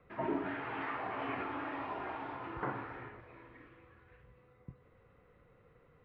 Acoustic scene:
restroom